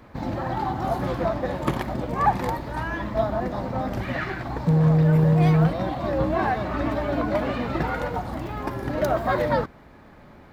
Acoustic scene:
park